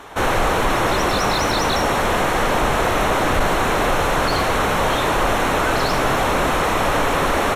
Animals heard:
Dusky Flycatcher, MacGillivray's Warbler